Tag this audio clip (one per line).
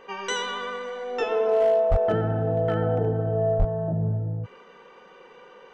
electronica
loop
synth